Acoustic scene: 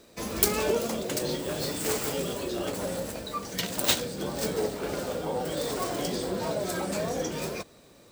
crowded indoor